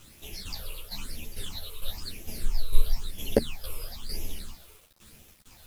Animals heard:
Eurasian Skylark, Hawaii Amakihi